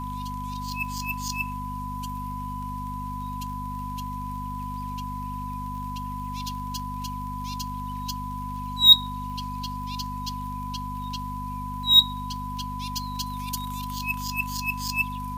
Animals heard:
Pygmy Batis